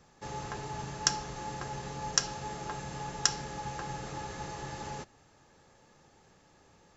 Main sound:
valve